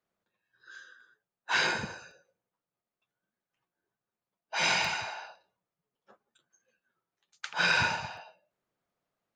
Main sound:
sigh